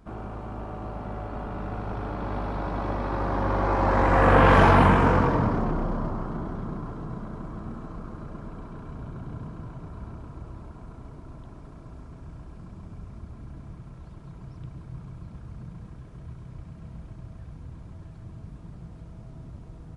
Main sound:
car